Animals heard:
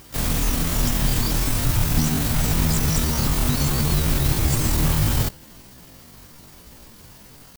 Hawaii Amakihi, House Finch